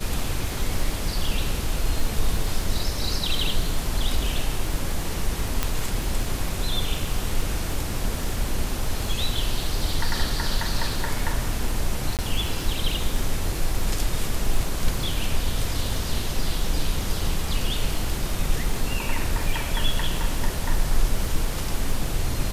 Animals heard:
Mourning Warbler, Ovenbird, Red-eyed Vireo, Yellow-bellied Sapsucker